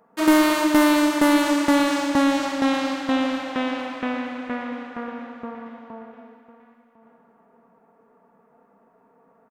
Hitting E Sweep
rising, sweep, fx, sweeping, sound-effect, riser, sweeper, effect